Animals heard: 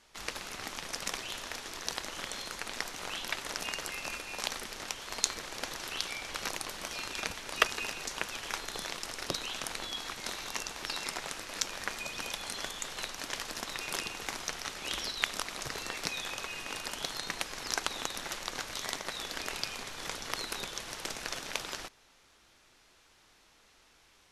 Apapane, Iiwi, Warbling White-eye